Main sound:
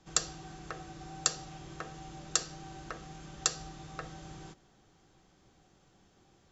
valve